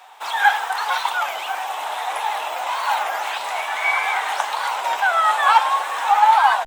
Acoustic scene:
park